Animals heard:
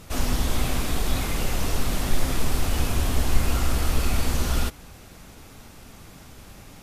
American Crow